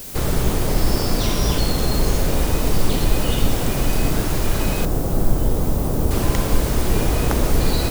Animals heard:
Black-throated Green Warbler, Blue-headed Vireo, Red-breasted Nuthatch